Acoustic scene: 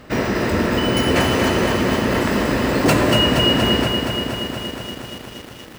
subway station